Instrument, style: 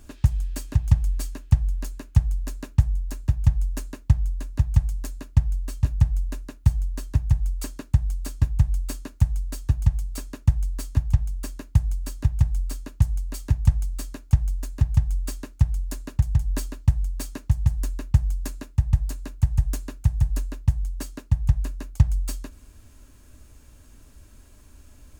drum kit, afrobeat